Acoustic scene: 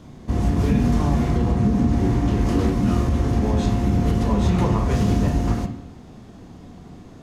subway